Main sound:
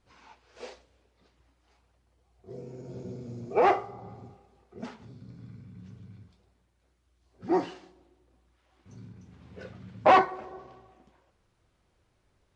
dog bark